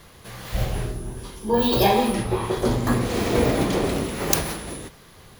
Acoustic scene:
elevator